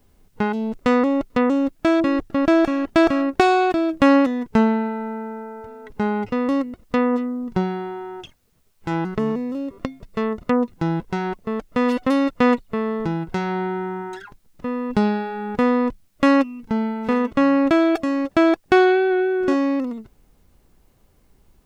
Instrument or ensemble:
acoustic guitar